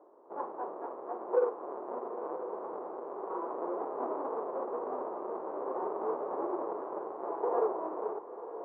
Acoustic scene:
restaurant